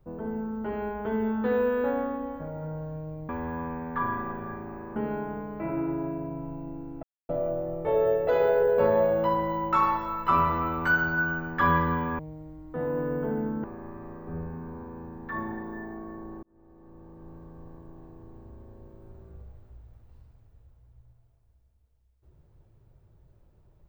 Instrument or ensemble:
solo piano